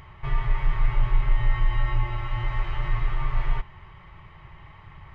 The tube.
a haunting long tube effect
effect, horror, tech